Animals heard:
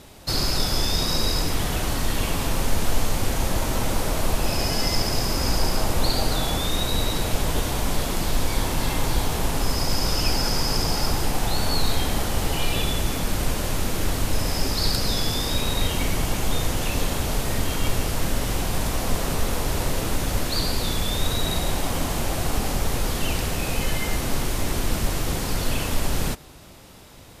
Dark-eyed Junco, Eastern Wood pewee, Ovenbird, Red-eyed Vireo, Wood Thrush